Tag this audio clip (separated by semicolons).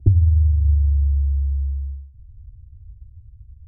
808; drum; drums; machine